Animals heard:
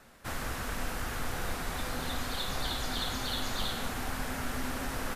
Ovenbird